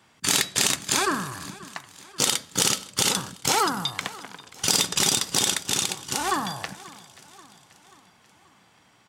Sound of an air impact wrench FORTGPRO-FG3200 recorded by SONY ICD-PX312